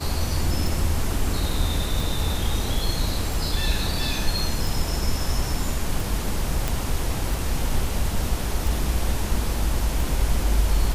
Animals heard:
Blue Jay, Winter Wren